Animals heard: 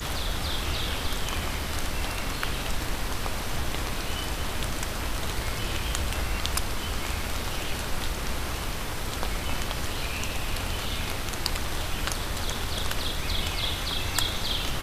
American Robin, Ovenbird, Red-eyed Vireo